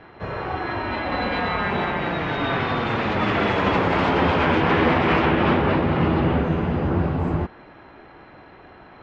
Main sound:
airplane